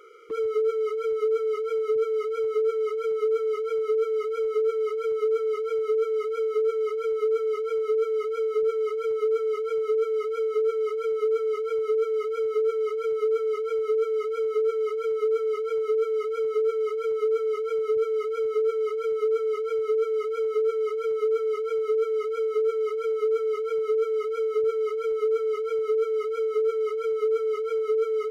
Processing 440 Hz tones generated in Audacity. Used Wah-wah, that's all I can remember. Then, made 2 different channels (L/R)